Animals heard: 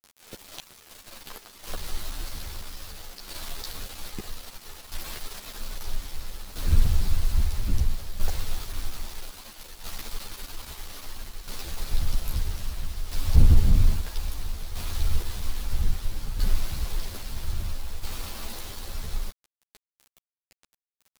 Eurasian Skylark